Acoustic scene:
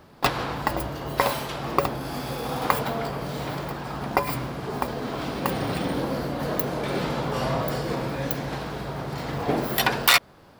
restaurant